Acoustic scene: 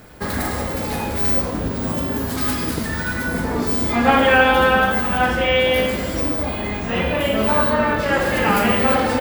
cafe